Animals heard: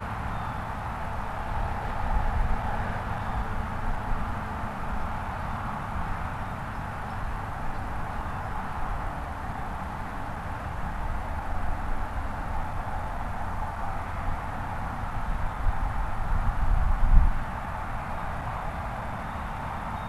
Blue Jay